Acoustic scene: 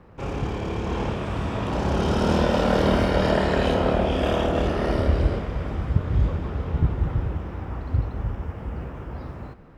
residential area